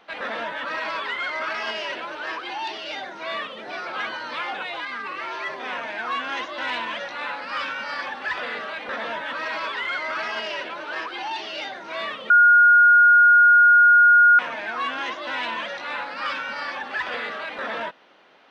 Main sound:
laughter